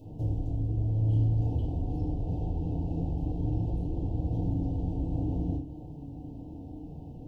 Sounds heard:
accelerating and revving and vroom, engine